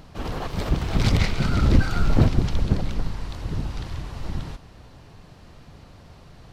A weird-sounding squawking bird by the bank of Lily Creek, Cairns, 1 Oct 2018.
birdsong, stream, tropical